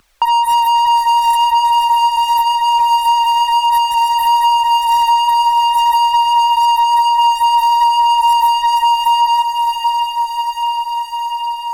19 Tehoste lasinsoitto8
A clean sound of playing a wine glass
glass, resonance, ringing, wineglass